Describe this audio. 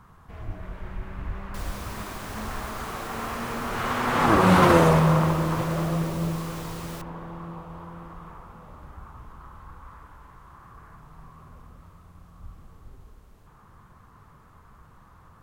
VW Golf GTI Drive By (Zoom H2n M&S)
VW Golf GTI driving by. Recorded with Zoom H2n Midside.
car, race, vw, driving, drive, gti, golf, by, racetrack